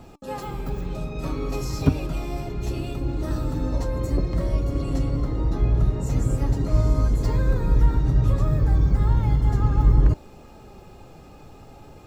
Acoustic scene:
car